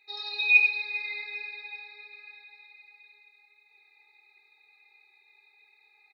THE REAL VIRUS 10 - RESONANCE - G#4
High resonances with some nice extra frequencies appearing in the higher registers. All done on my Virus TI. Sequencing done within Cubase 5, audio editing within Wavelab 6.
lead, resonance, multisample